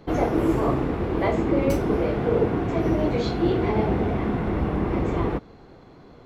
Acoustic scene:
subway